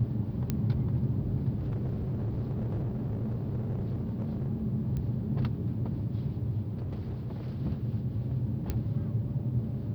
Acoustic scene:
car